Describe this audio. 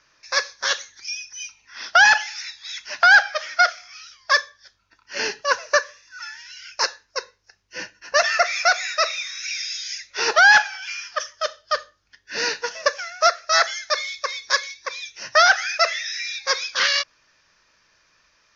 hard or stupid laughing but real
laugh, laughing, laughter